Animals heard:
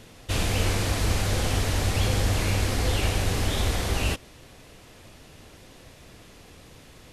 Scarlet Tanager